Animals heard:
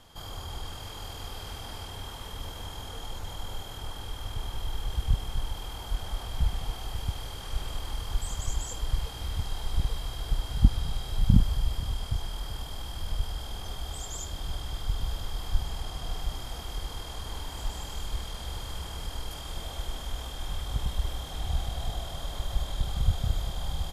Black-capped Chickadee